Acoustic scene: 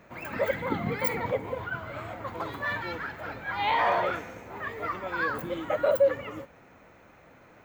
residential area